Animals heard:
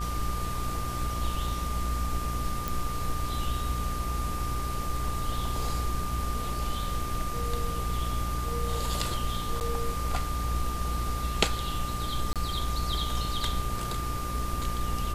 Mourning Dove, Ovenbird, Red-eyed Vireo